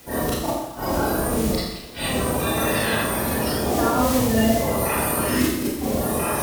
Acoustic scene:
restaurant